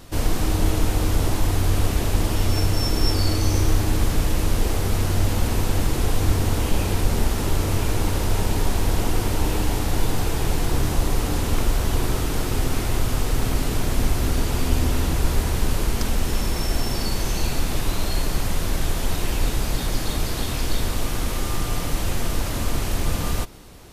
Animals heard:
Black-throated Green Warbler, Eastern Wood pewee, Ovenbird